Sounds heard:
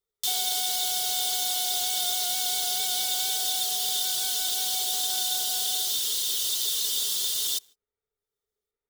wind instrument and woodwind instrument, musical instrument, music